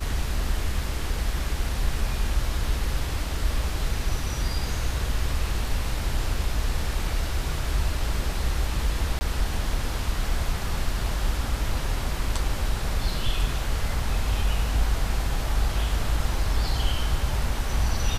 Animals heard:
Black-throated Green Warbler, Red-eyed Vireo